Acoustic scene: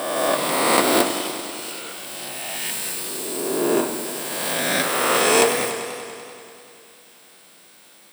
kitchen